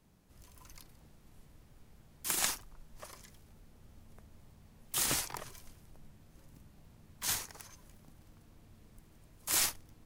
Rake Shoveling
A plastic rake being used as a shovel for coarse sand.
garden, tool, shovel, scoop, rake